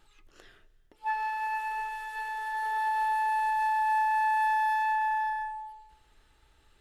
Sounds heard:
wind instrument and woodwind instrument, musical instrument, music